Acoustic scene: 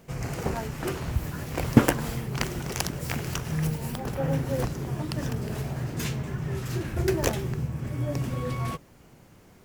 subway station